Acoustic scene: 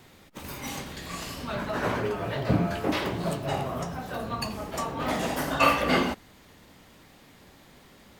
crowded indoor